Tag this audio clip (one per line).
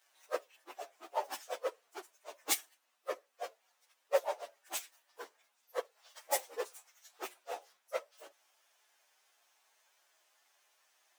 whooshes
high